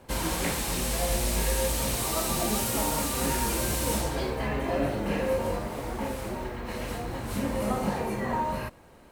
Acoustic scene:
cafe